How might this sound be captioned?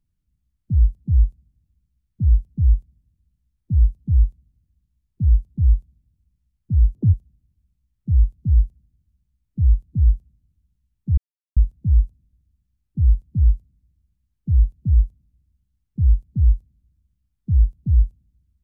heartbeat reverb1
Heart beat sound created in FL Studio.
beat, pulse, heartbeat, heart